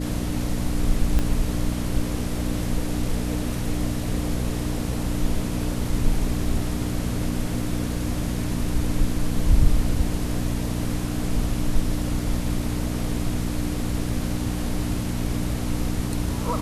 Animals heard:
Canada Goose